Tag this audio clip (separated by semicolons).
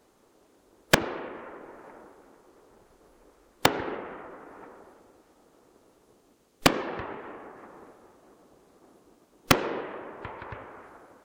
4; bang; boom; cracker; day; explosion; fire; independance; july; pop; rocket; show